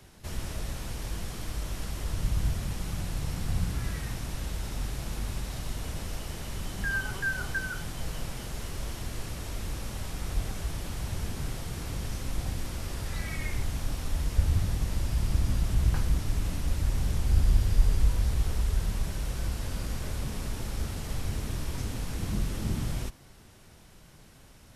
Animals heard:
Long-tailed Manakin